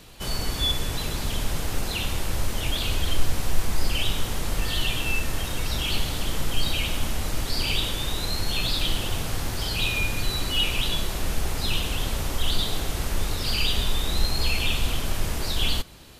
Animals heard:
Eastern Wood pewee, Hermit Thrush, Red-eyed Vireo